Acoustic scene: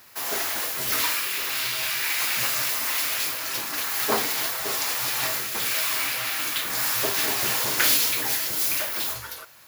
restroom